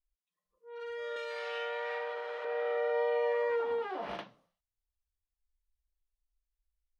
door squeaking 02
door squeaking. Horror suspence like squeak
door, suspense, foley, wood, squeaky, open, horror, soundeffect, squeak, creak, thriller